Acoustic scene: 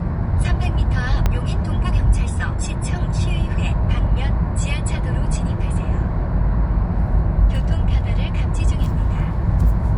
car